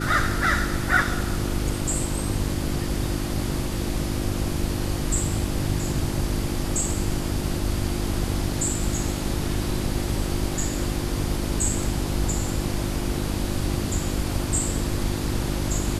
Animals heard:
American Crow, unidentified bird